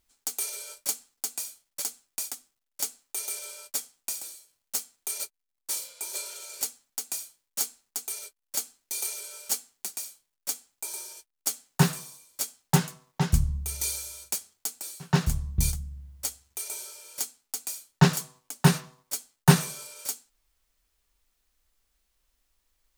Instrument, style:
drum kit, jazz